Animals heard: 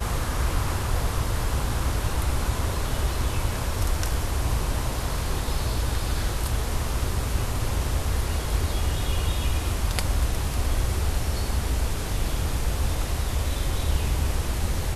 Veery